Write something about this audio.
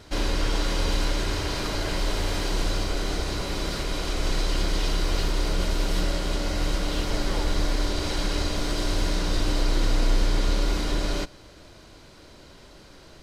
060815 teren fabryki
06.08.2015: fieldrecording made during an ethnographic resarch (cultures of freight project). The factory noise recorded in Szczecinek (in POland). Recorder Zoom H1.